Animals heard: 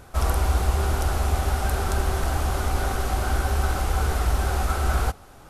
Canada Goose